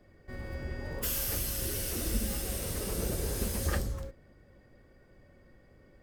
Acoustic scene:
bus